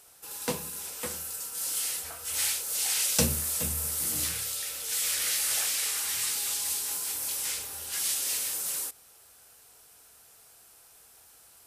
the sound of a shower recorded from inside the bathroom, very close to the water